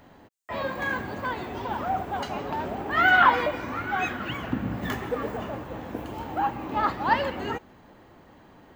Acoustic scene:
residential area